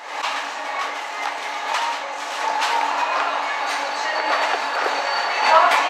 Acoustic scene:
cafe